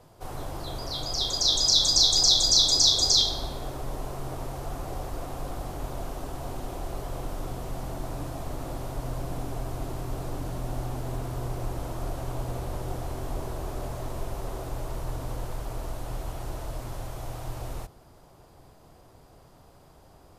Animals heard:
Ovenbird